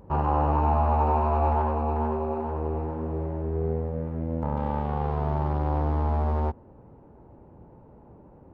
cs30-drone-01
Yamaha CS30 vintage analog synth drone sample, with slow LFO moderating pitch. Patch created by me. Recorded using DA conversion directly into iMac.